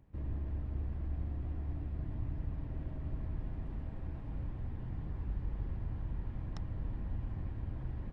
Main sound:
car